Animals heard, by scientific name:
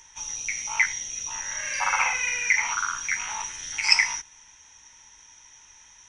Dendropsophus minutus, Phyllomedusa sauvagii, Physalaemus albonotatus, Pithecopus azureus, Scinax fuscovarius